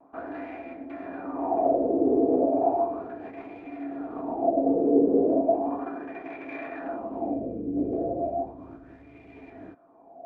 The sound of sand on Dune, enormous manufacturing plants with capacity for shipping the drug named ,,,forgotten..., The machines are working day and night and are hundreds of years old, once designed never to stop.
cinematic, sci-fi, space